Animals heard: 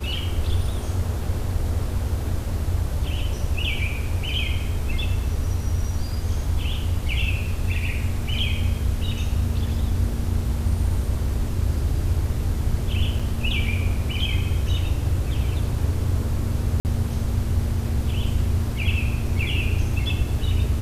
American Robin, Black-throated Green Warbler